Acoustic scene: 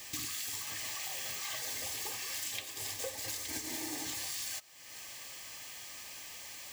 kitchen